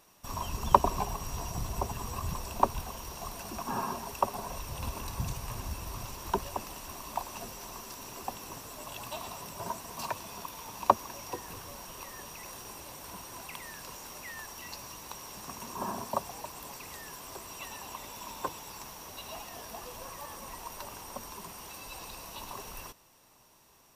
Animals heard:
African Emerald Cuckoo